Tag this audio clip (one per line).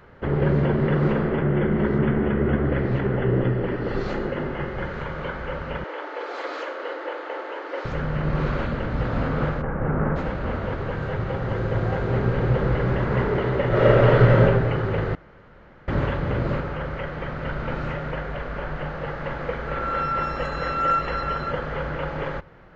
industrial
deep
noise
drone